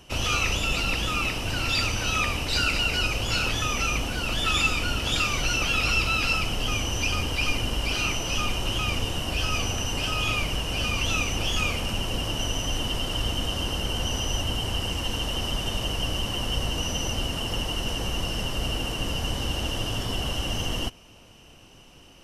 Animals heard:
Brown Jay